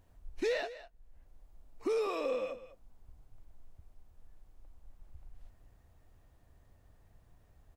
Kung Fu Scream
A friend mimics a Kung Fu fighter
Sony PCM D100
2018
Arts, Fu, Kung, Man, Martial